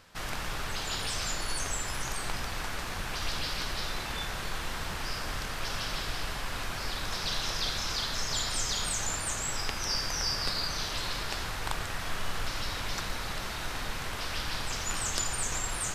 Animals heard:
Blackburnian Warbler, Hermit Thrush, Louisiana Waterthrush, Ovenbird, Wood Thrush